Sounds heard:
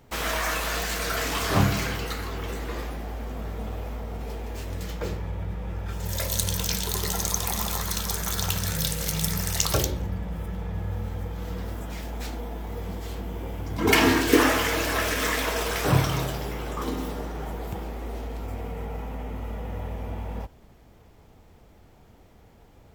running water, toilet flushing